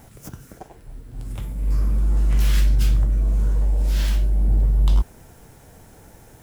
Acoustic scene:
elevator